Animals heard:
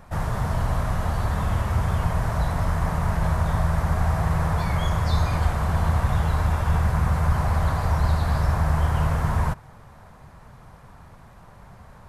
Gray Catbird